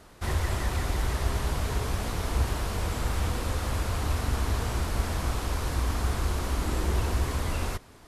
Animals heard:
Northern Cardinal